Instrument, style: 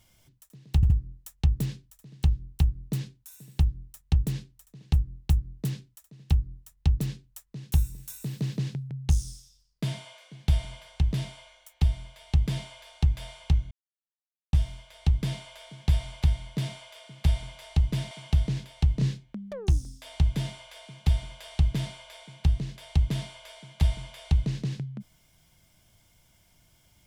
drum kit, rock